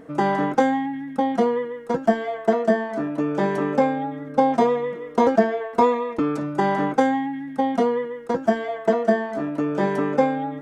Eastern Banjo 20 - 150bpm - D - New Nation
loop, string